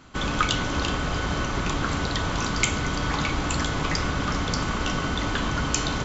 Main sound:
pump